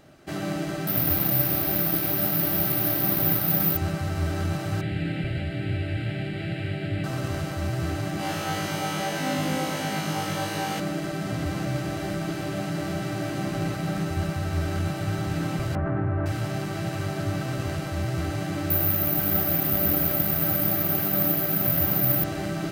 Just an organ pad with several processors to create a texture.
Sound-Design, Atmospheric, Pad